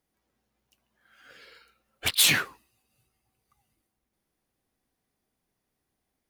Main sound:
sneeze